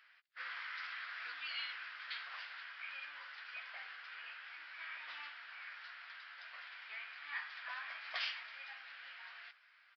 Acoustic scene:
subway